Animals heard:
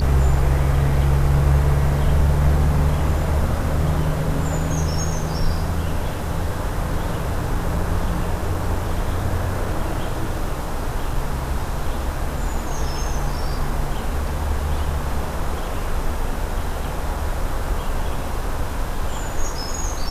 Brown Creeper, Red-eyed Vireo